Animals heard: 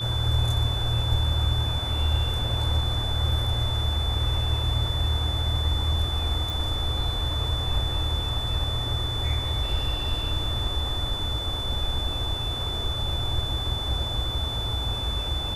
Red-winged Blackbird